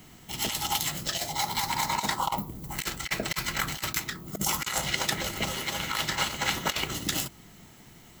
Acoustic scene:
restroom